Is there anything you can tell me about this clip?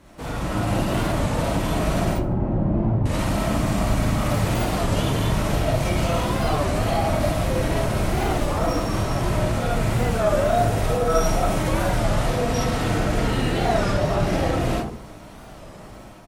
traffic heavy traffic circle roundabout by market throaty cars motorcycles mopeds and people Kampala, Uganda, Africa 2016
traffic, circle, city, heavy, cars, Uganda